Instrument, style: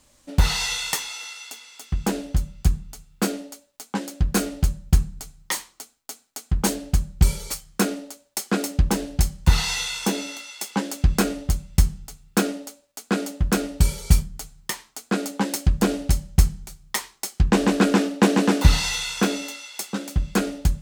drum kit, rock